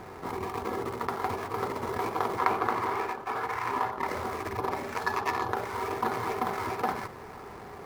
Simple recording of a Pestle and mortar grinding salt for those who don't have access to one or the equipment used for recording them.
coffee, field-recording, grind, grinder, grinding, machine, mill, mortar, noise, Pestle, Pestle-and-mortar, salt